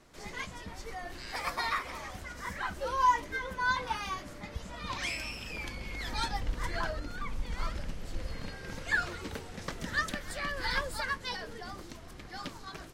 stereo recording of schoolchildren leaving school for the afternoon break.location Annen, the Netherlands
children, running, school, schoolyard, footsteps